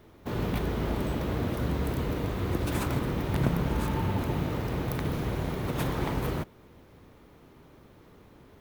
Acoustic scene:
residential area